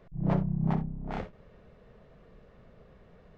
Dub Wah C3 3x 140bpm
A wahwah saw made in Sytrus (FL Studio). 140bpm in C3. Left raw and unmastered for your mastering pleasure.
3x, C, C3, dirty, dub, dub-step, dubstep, effect, electro, electronic, FL, fx, rough, saw, studio, synth, synthesizer, sytrus, techno, wah, wah-wah, wahwah, warble